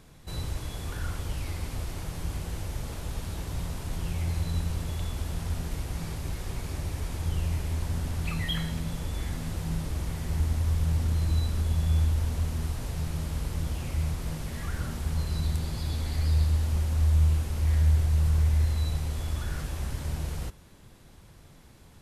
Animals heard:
Black-capped Chickadee, Gray Catbird, Red-bellied Woodpecker, Veery